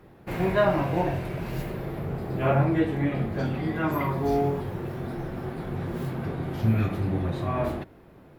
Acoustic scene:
elevator